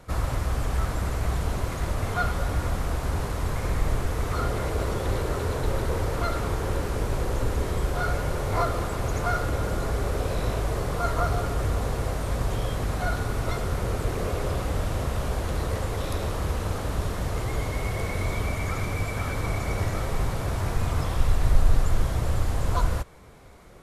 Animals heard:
Black-capped Chickadee, Canada Goose, Pileated Woodpecker, Red-winged Blackbird